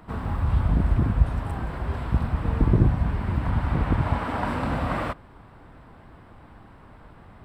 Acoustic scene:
street